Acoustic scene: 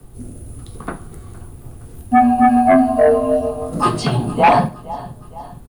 elevator